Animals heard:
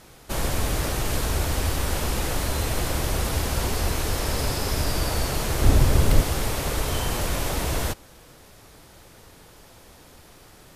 Orange-crowned Warbler